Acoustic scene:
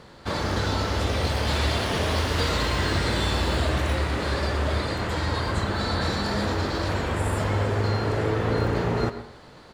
street